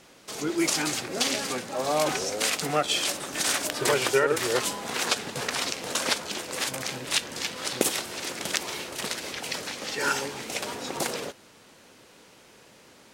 chuze cizincu v prazske ulici
walk people from abroad after the Prague street